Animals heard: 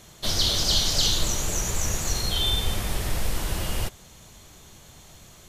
Black-and-white Warbler, Ovenbird, Wood Thrush